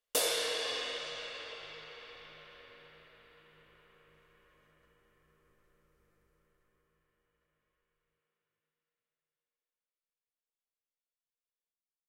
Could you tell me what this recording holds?
Skiba20Wash
A custom-made ride cymbal created by master cymbal smith Mike Skiba. This one measures 20 inches. Recorded with stereo PZM mics. The bow and wash samples are meant to be layered together to create different velocity strikes.